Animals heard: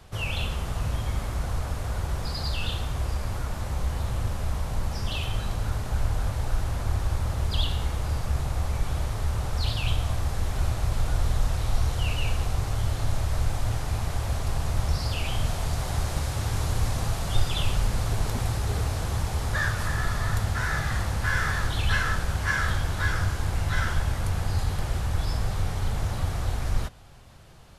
American Crow, Red-eyed Vireo, unidentified bird